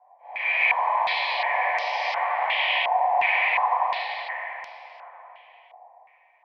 A remix of daveincamas' AirHoseDisconnect. I pitched the sound way down and added some reverb.
air, depressurization, hose